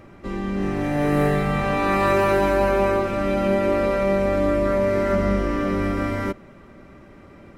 Magic Forest
audio, Clase, sonido